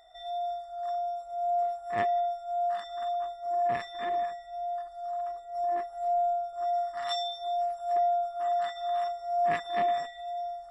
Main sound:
singing